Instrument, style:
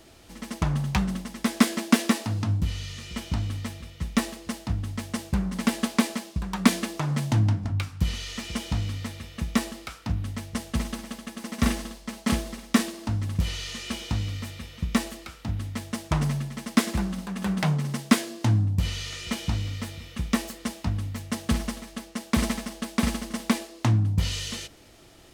drum kit, latin